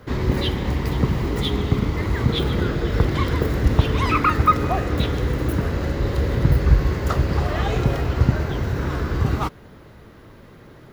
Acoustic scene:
park